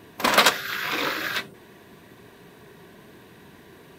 Disc drive open
DVD drive opening up without anything in the tray.
dvd, cd, open, disc